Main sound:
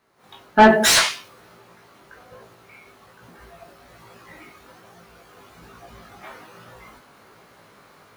sneeze